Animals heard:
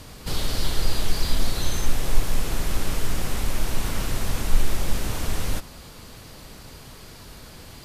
Black-throated Green Warbler, Ovenbird